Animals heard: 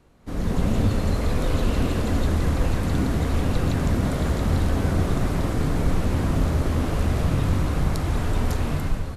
Northern Cardinal